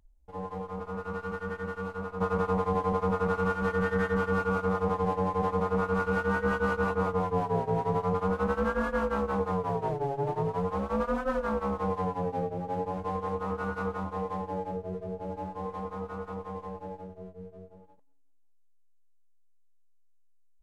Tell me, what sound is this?
FactoryFusionator 3: Machinery used to mfg transportation pods for the SynGlybits.